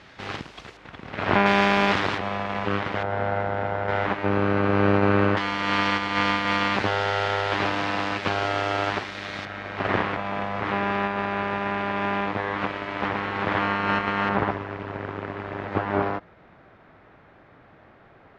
Rotating the tuning wheel of Panasonic RQ-A220 player/recorder/radio on August 18, 2015. AM mode.